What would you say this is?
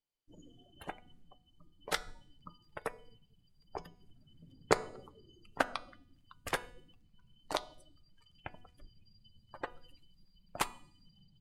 Footsteps in Nature
Feet, steps, foot, shoe, walking, running, footsteps, walk, leaves, step, horse, nature